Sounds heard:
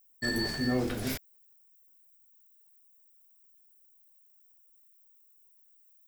bicycle bell, alarm, bicycle, vehicle, bell